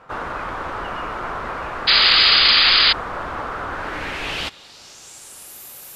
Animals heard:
American Robin, Cedar Waxwing